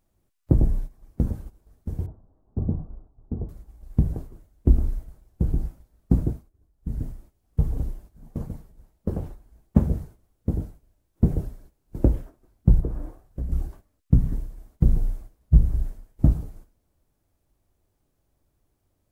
"upstairs neighbour" footsteps, recorded by walking one floor above a microphone that was pointing to the ceiling. parquet flooring on top of 35cm concrete, modern apartment.
MKH60-> ULN-2.